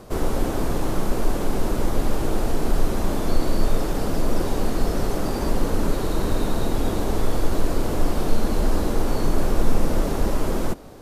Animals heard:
Winter Wren